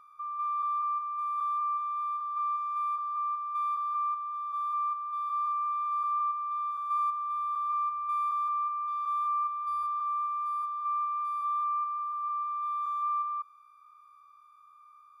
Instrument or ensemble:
wine glasses